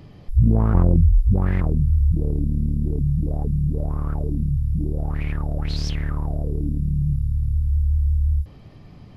bassline1 langezogen
handplayed bass sounds on a korg polysix. last note on hold with modulised cutoff.
polysix, korg, bassline, synthe